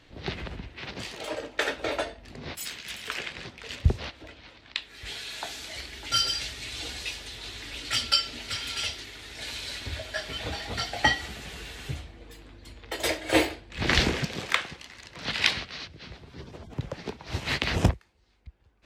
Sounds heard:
cutlery dishes, running water